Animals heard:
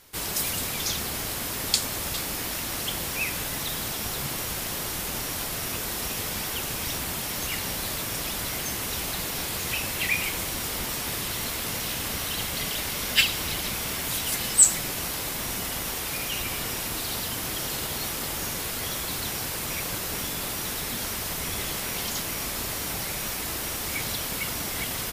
Common Bulbul, White-bellied Go-away-bird